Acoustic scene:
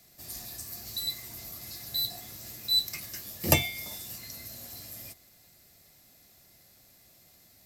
kitchen